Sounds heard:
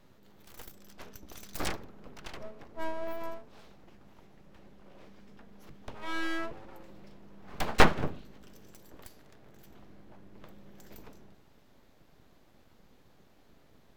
door open close, footsteps, keychain